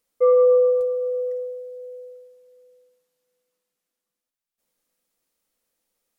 Medium sized Pyrex bowl struck once with a fingernail. Recorded with a 5th-gen iPod touch. Edited with Audacity.